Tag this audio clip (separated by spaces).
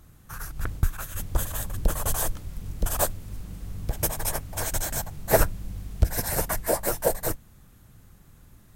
close detail draw drawing effect fast marker notebook paper pen pencil scratch scribble slow sound student up words write writing